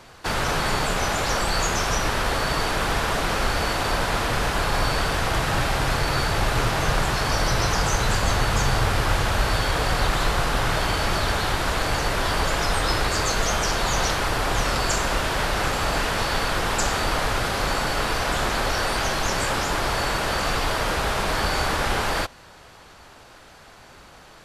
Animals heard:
Rufous-capped Warbler